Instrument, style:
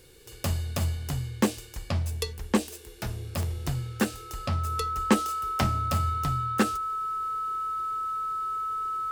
drum kit, latin